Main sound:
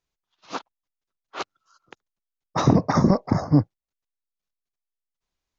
cough